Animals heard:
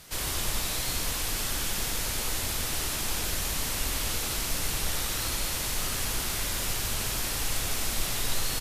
Eastern Wood pewee